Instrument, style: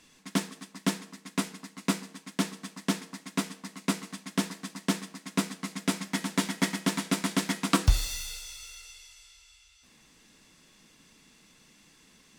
drum kit, jazz